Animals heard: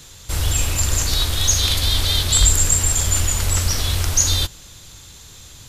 Black-capped Chickadee